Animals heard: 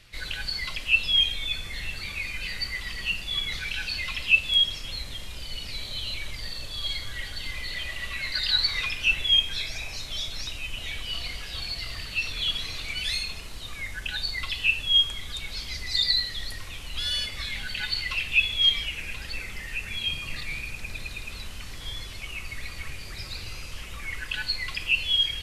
Apapane, Hawaii Akepa, Hawaii Amakihi, Iiwi